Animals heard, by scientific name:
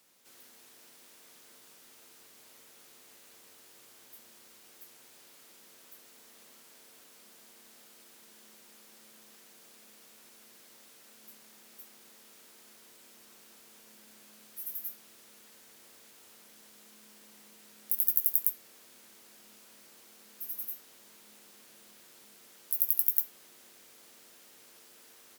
Ducetia japonica